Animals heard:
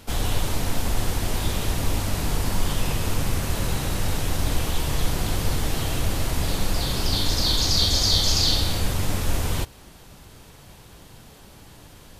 Ovenbird, Red-eyed Vireo